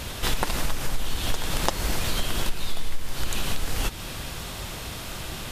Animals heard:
Red-eyed Vireo